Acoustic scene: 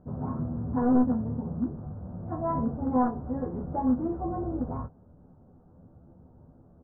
bus